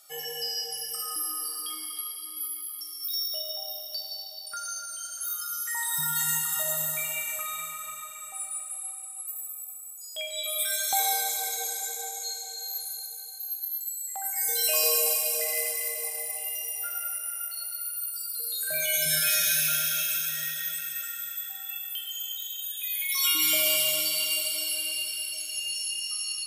Drone dripples filtered through space station strainer.
ambiance, artificial, drip, ambient, drop, space, effect, experiment, drone, sci-fi, arpeggio, synth, soundscape, sound-effect, atmosphere, pluck, sfx, ring, arpeggiate, experimental, stretch, spacey, chime, electronic, ambience